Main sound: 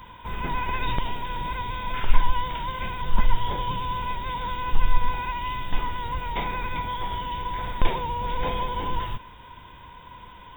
mosquito